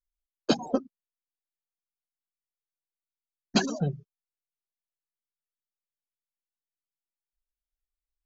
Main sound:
cough